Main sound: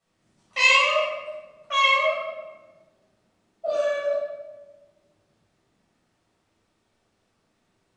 cat meow